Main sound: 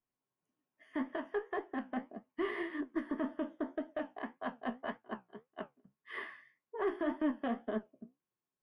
laughter